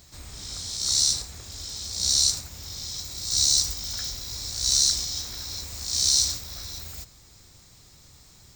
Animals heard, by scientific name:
Neotibicen robinsonianus